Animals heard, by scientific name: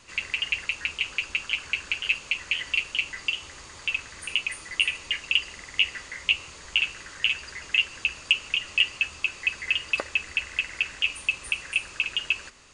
Boana bischoffi, Sphaenorhynchus surdus